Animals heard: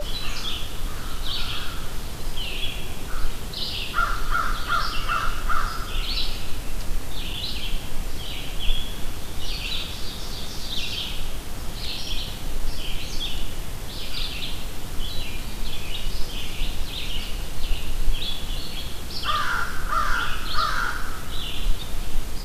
American Crow, Ovenbird, Red-eyed Vireo